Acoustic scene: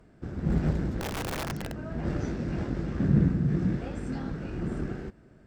subway